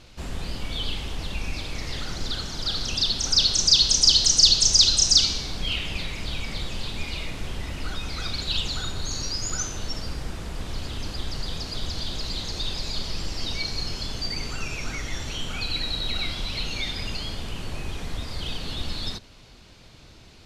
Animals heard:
American Crow, Black-throated Blue Warbler, Blue-headed Vireo, Brown Creeper, Chestnut-sided Warbler, Ovenbird, Red-eyed Vireo, Rose-breasted Grosbeak, Winter Wren